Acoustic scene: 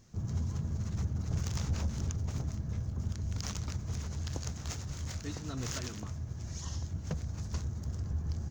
car